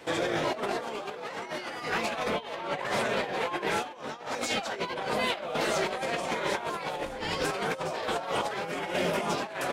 Recorded using a Zoom H2 in The Prince of Wales public house in Spondon, UK on Christmas Eve 2010. Recording is loopable if required. Total length is 3.5 minutes.
pub, english, british, ambience, field-recording, loopable